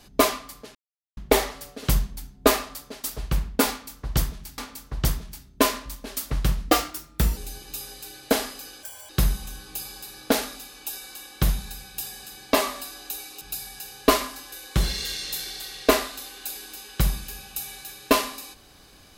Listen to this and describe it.
Rock drum beats, various
Some drum beats I played on my Tama Superstar Hyperdrive kit. Tama Starphonic snare drum + Mapex Fastback 12" snare drum.
Some rock, some pop, some hip hop.
beat, drum-loop, drums, hip-hop, improvised, looped, rock, Tama